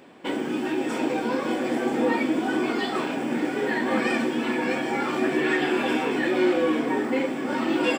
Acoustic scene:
park